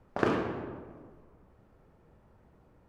Kirkstall Room One Stomp
crackle, phonograph, record, surface-noise